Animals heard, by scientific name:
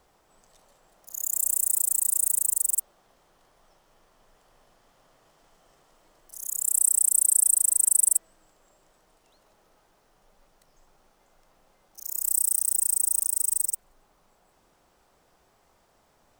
Pholidoptera littoralis